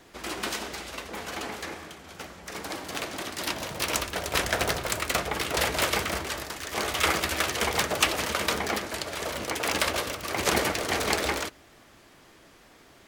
As part of some location sound recording for a sci-fi film we rcorded a load of corrugated iron being shaken.
alex-boyesen, boyesen, corrugated-iron-sheet, digital-mixes, earthquake, metal, metal-rattle, metal-shake, metal-sheet, rattle, shaking, waggle